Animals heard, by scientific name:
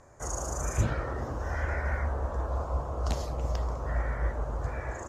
Tettigonia cantans